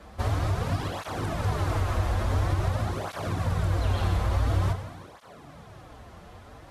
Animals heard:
Red-eyed Vireo